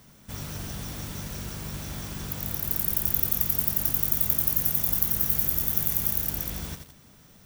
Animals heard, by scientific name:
Conocephalus fuscus